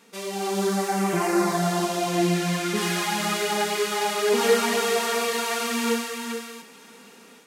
Riser 6 Flicker
Strings for riser 5. 150 bpm
progression, strings, beat, synth, melody, techno, 150-bpm